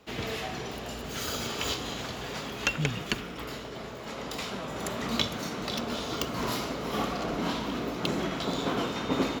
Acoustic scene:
restaurant